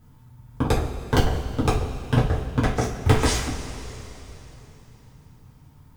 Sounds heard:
walk and footsteps